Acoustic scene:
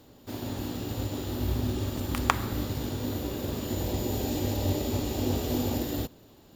elevator